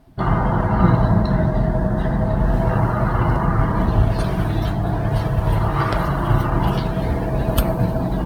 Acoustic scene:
elevator